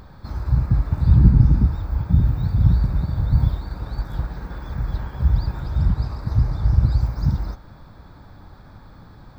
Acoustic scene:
park